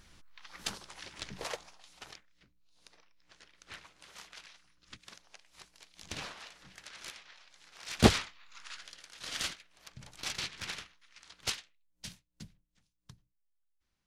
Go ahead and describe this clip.
paper01-unfolding paper#1
Large sheets of packing paper being separated.
All samples in this set were recorded on a hollow, injection-molded, plastic table, which periodically adds a hollow thump if anything is dropped. Noise reduction applied to remove systemic hum, which leaves some artifacts if amplified greatly. Some samples are normalized to -0.5 dB, while others are not.